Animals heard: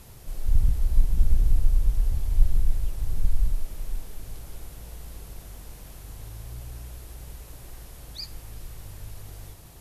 Hawaii Amakihi